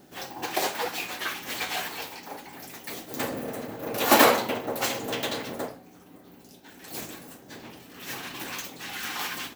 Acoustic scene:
kitchen